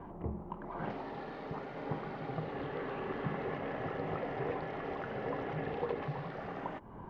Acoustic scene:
restroom